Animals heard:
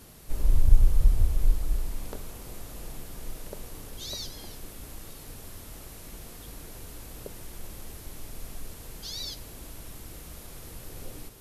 Hawaii Amakihi